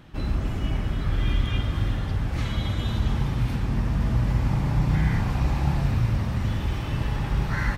Exterior Residential Area Ambiance Bangalore India
Exterior ambiance captured at 7:30 am in a residential neighbourhood in Bangalore, India. Some birds, light passing vehicles, vendor shouting at a distance.